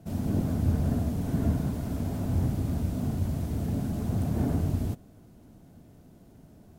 The Sound of Wind heard from inside a building
Recorded in my loft on a Zoom H4n - plus a shotgun microphone.
Wind, Heard-from-inside, Outside-building